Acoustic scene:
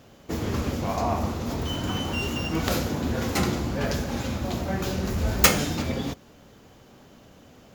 subway station